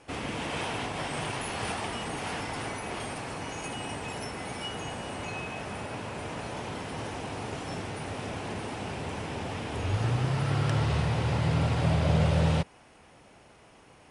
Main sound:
bell